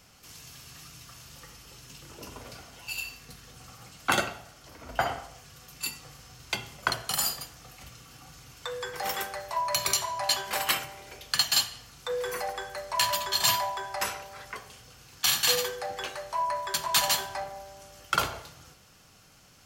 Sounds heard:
cutlery dishes, phone ringing, running water